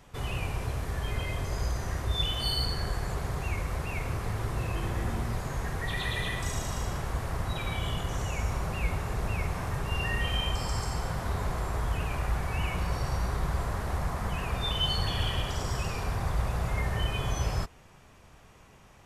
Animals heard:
American Robin, Wood Thrush